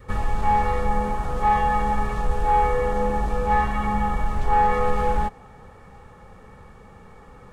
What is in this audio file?
Churchbells near a youthcentre. Not exciting, but still worth recording. Shure WL-183 microphones, FEL preamp into R-09HR recorder.
bells, church, church-bells, field-recording